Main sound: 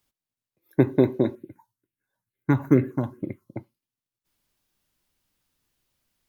laughter